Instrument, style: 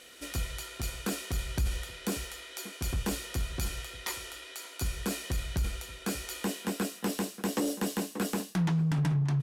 drum kit, rock